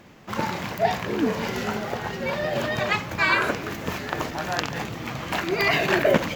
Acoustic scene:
park